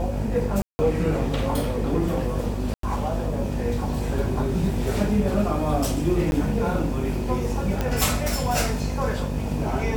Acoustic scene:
crowded indoor